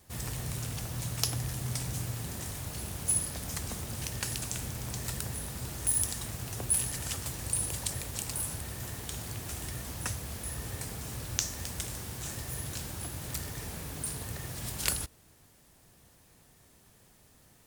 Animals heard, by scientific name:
Oecanthus fultoni